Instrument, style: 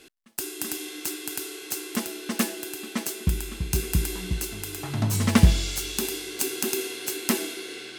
drum kit, jazz